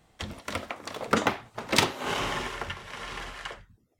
Door-Wooden-Heavy-Open-01
Here we have the sound of a heavy front door being opened.